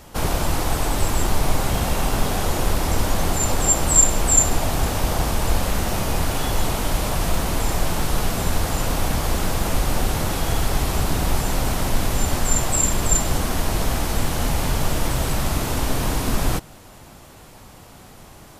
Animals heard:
Golden-crowned Kinglet, Hermit Thrush